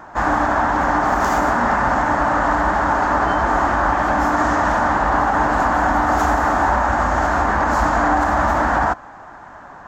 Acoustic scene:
subway station